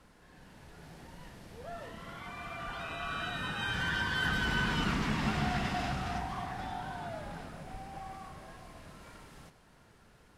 Roller Coaster Screams, A
A pass-by of screams from the roller coaster "Expedition Everest" at Disney's "Animal Kingdom" theme park. The passengers appear to be quite frightened. The ride has a waterfall on its side, which can be heard as a white noise hiss on the left.
An example of how you might credit is by putting this in the description/credits:
The sound was recorded using a "H1 Zoom recorder" on 9th August 2017.